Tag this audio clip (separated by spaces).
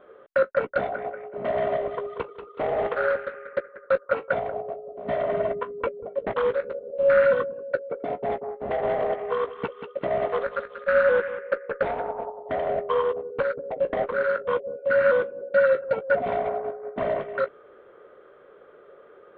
data experiment atlas large collider hadron sonification physics lhc proton